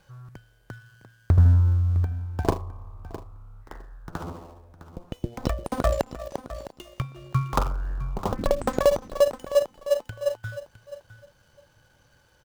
Formatted for the Make Noise Morphagene.
This reel consists of a spliced bleeps and bloops.
Hertz Donut, Maths, Wogglebug, Qmmg, EHX Memory Boy.